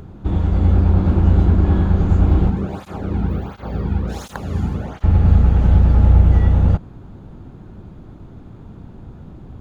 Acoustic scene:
bus